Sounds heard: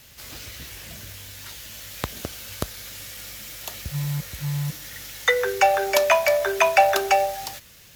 light switch, phone ringing, running water